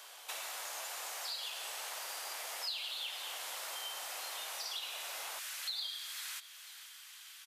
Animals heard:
Blackburnian Warbler, Blue-headed Vireo, Hermit Thrush, Red-eyed Vireo